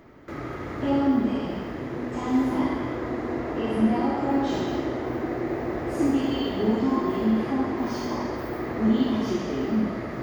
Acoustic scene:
subway station